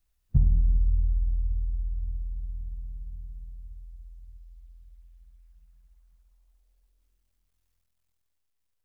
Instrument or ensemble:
bass drum